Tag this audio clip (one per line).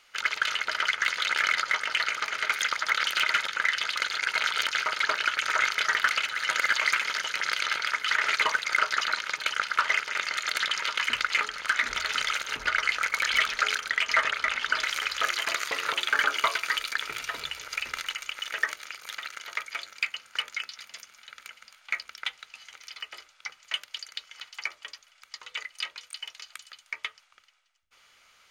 xy
deep-frying
frying
stereo
cooking
oil
sizzle